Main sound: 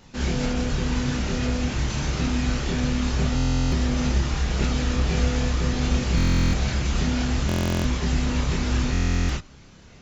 slide rail